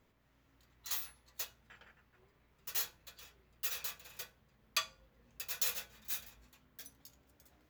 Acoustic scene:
kitchen